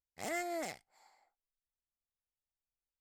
Squeaky pig dog toy single snort snorting grunt squeak oink (15)
One of a series of recordings of a squeaky rubber dog toy pig being squeazed so it grunts, urgent force
dog, plastic, rubber, squark, squeak, toy